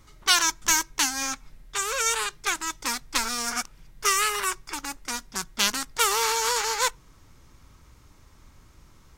Master Kazoo player Cartoon Kevin improvising in front of a cheap Radio Shack clipon condenser.